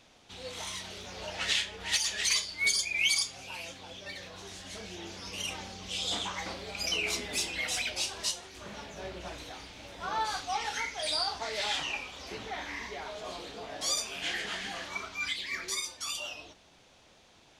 Recorded here are bird sounds from Yuen Po Street Bird Garden. Located in Kowloon, Yuen Po is Hong Kong's primary market for songbirds of all varieties, elaborate cages and general bird-owning supplies.
mini-disc, A/D, sound forge